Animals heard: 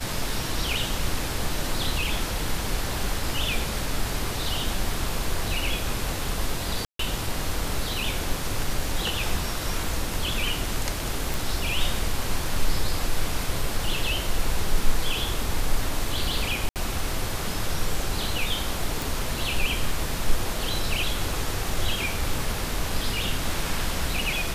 Red-eyed Vireo